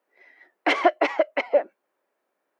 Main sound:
cough